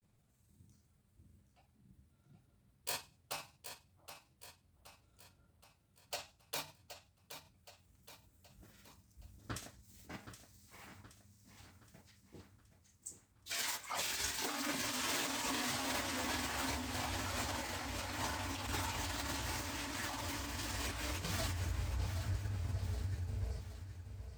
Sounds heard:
footsteps, light switch, running water